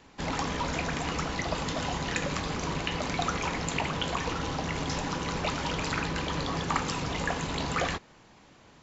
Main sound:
pump